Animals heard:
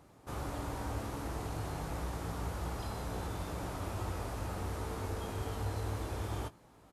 Hairy Woodpecker